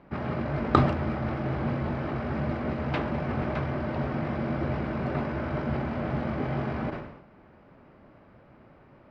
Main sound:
washing machine